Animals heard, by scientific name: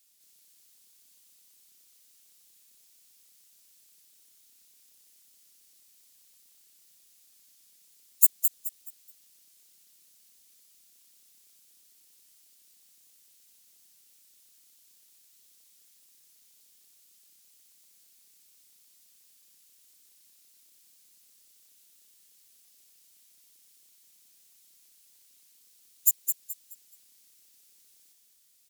Steropleurus andalusius